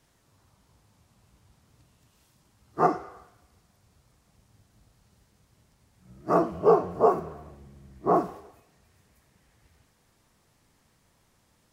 Irish wolfhound & Finnish hound barking at Pukinmäki dog park in Helsinki. Phone recording, slightly RX:d.
bark, barking